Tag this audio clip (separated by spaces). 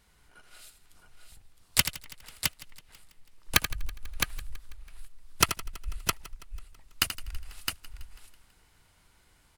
CZ Czech Pansk Panska showel